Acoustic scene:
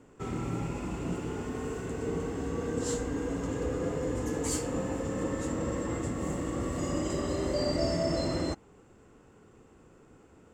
subway